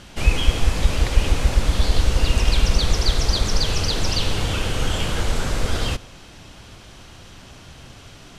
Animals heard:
American Crow, Eastern Wood pewee, Ovenbird, Red-eyed Vireo, Ruffed Grouse, Scarlet Tanager